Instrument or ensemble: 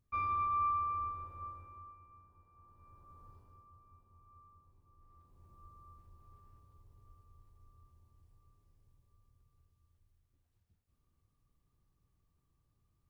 grand piano